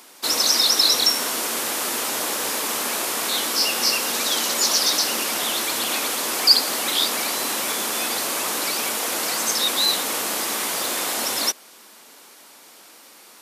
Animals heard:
Dusky Flycatcher, Fox Sparrow, MacGillivray's Warbler, Mountain Chickadee, Western Tanager